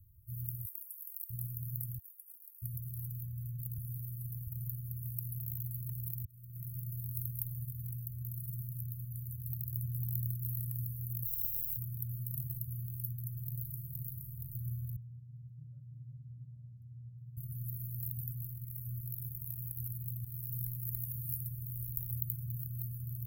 faucet on and then off
This is a recording of a sink at the Folsom St. Coffee Co. in Boulder, Colorado. The water faucet is turned on, water pours slowly into the sink, then the faucet is turned off.